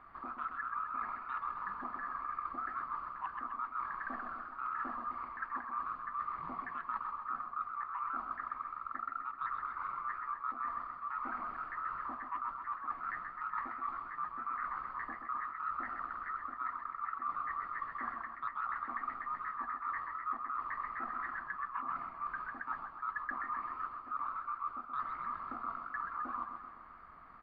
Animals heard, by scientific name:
Boana bischoffi, Boana faber, Leptodactylus latrans, Sphaenorhynchus surdus